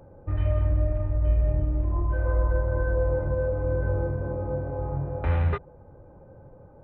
Happy Halloween folks